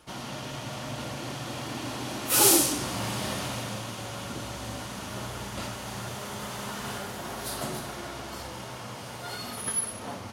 Stereo recording of a garbage truck on my street in Montreal. Recorded with a Song PCM-D50.
garbage, truck